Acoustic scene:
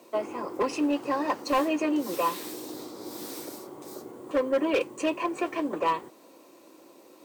car